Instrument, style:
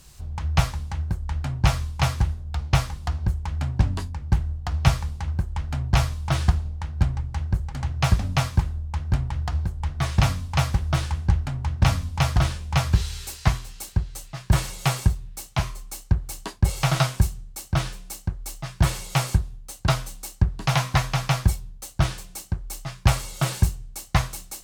drum kit, rock